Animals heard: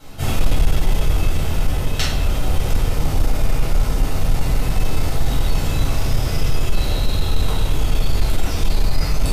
Red-breasted Nuthatch, White-breasted Nuthatch, Winter Wren